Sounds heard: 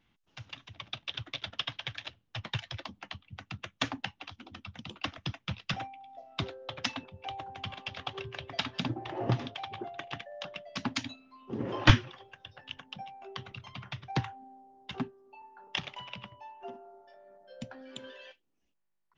keyboard typing, phone ringing, wardrobe drawer open close